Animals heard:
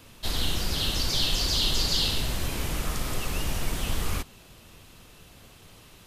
American Robin, Mourning Warbler, Ovenbird, Veery